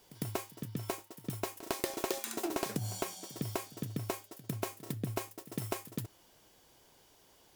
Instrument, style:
drum kit, funk